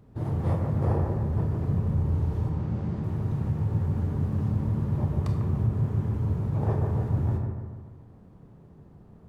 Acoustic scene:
car